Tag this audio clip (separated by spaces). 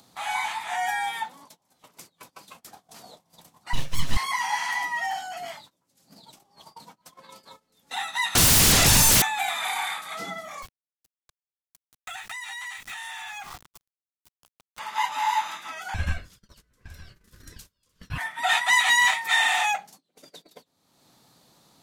environmental-sounds-research chickens coop